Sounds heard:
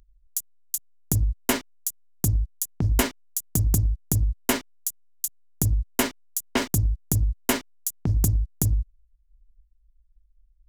drum kit, percussion, musical instrument, music